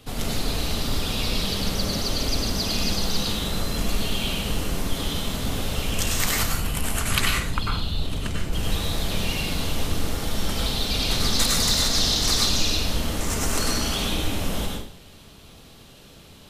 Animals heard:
Eastern Wood pewee, Ovenbird, Red-eyed Vireo